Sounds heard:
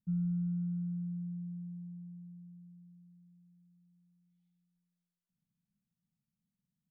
keyboard (musical), musical instrument, music